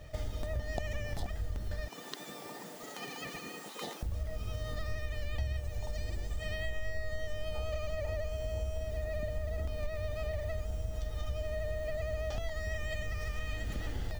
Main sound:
mosquito